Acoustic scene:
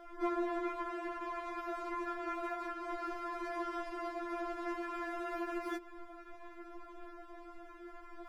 street